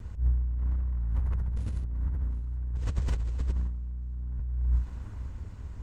earth combined
This is a harshly manipulated file of rumbling that has been tweaked to the max by plug-ins and various noise making enhancers meant to simulate the sound of impacting. This, combined with the gentle rumble to accentuate
synthetic, stomp